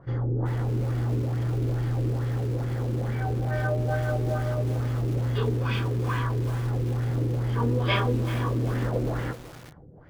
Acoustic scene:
elevator